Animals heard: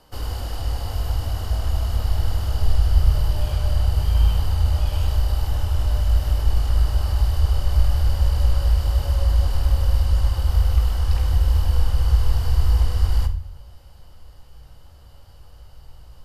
Blue Jay